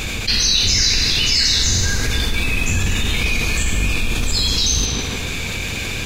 Birds in Kalopa State Park
Stereo ambient field recording of honeycreepers calling at mid-day in the koa foest in Kalopa State Park on the Big Island of Hawaii, made using an SASS. Occasional distant coqui frog calls.